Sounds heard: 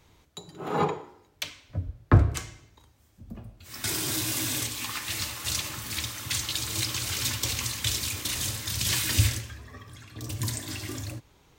cutlery dishes, running water, wardrobe drawer open close